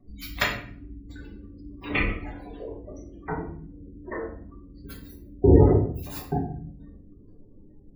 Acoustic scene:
kitchen